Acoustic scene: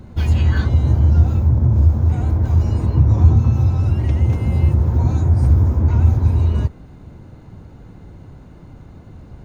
car